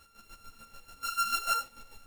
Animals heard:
Hawaii Amakihi